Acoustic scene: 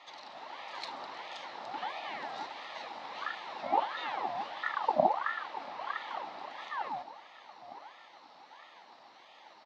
residential area